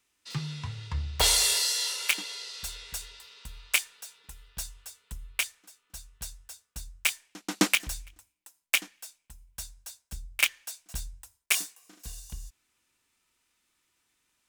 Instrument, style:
drum kit, blues